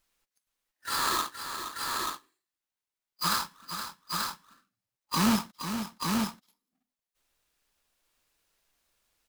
oh - Startled surprise
Sounds recorded for a personal project. I recorded myself doing different kinds of low, soft surprise sounds and shifted the pitch to a more female voice range.
awe, female, oh, surprise, voice, woman